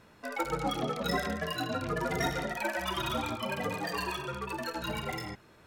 a tabla sample, granulated and pitch shifted